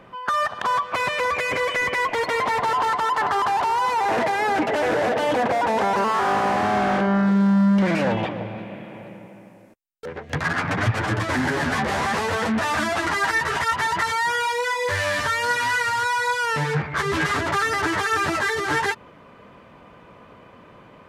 Lead Guitar Key of E
Blues, Classic, Traxis, House, Grunge, Beats, Synth, Bass, Free, Dub, Techno, Keyboards, BPM, Jam, Rock, Loops, Dubstep, Country, Backing, EDM, Music, Guitar, Rap